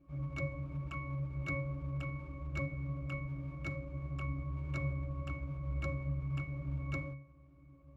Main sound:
valve